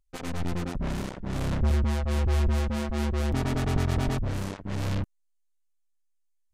wobble bass
This is my first, "wobble" bass experiment. tell me what you think of it!it's at 140 BPM.